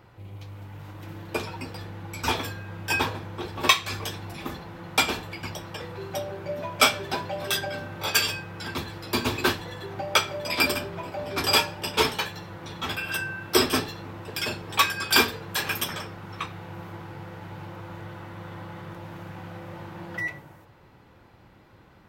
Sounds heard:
cutlery dishes, microwave, phone ringing